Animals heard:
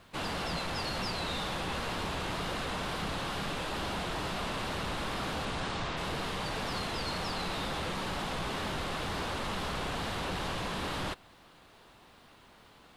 Cabanis's Ground-Sparrow